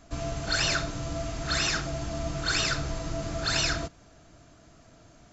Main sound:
slide rail